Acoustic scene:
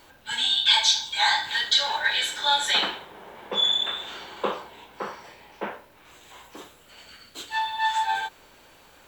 elevator